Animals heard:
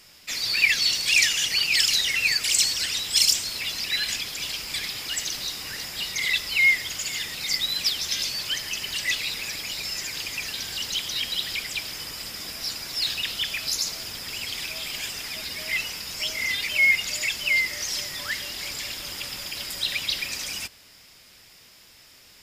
African Bare-eyed Thrush, Black-backed Puffback